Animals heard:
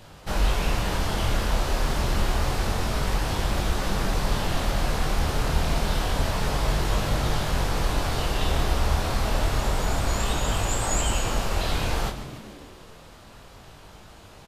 Black-and-white Warbler, Red-eyed Vireo, Scarlet Tanager